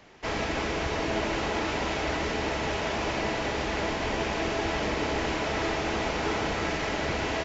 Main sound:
fan